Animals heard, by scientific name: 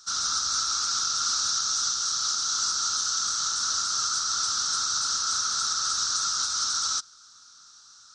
Magicicada septendecula